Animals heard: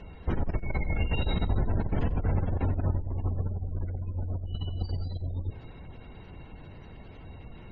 Hermit Thrush, Red-eyed Vireo, Winter Wren